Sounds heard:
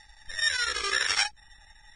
wood